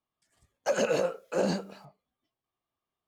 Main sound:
throat clearing